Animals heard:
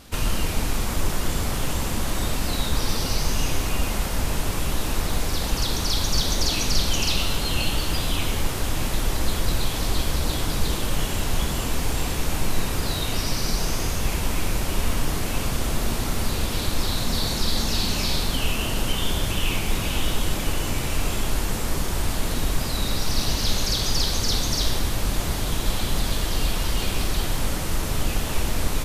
Black-throated Blue Warbler, Blackburnian Warbler, Ovenbird, Red-eyed Vireo, Scarlet Tanager, Veery, Yellow-rumped Warbler